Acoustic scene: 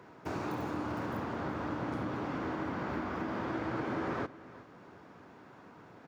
street